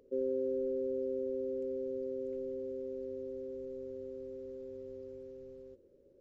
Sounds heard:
mallet percussion, percussion, musical instrument, music